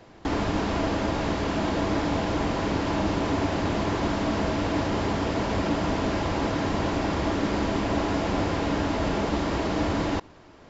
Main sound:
fan